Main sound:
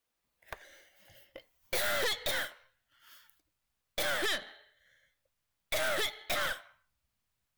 cough